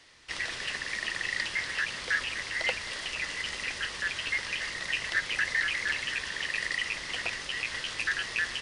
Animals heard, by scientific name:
Boana bischoffi, Sphaenorhynchus surdus